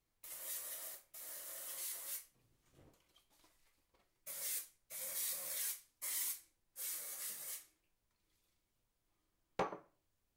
Spray on deodorant recorded with a Samson C15 into Protools.
spray, aerosol, can, deodorant